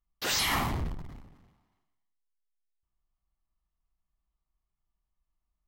Generated with SFXR. 8 bit sounds for your sound/game designing pleasure!